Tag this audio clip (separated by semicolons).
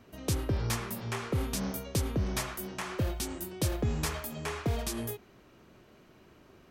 flstudio; loop; techno